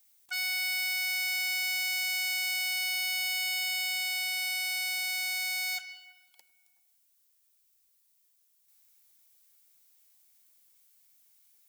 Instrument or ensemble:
accordion